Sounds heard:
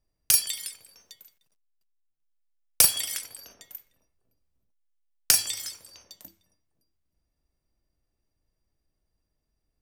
shatter, glass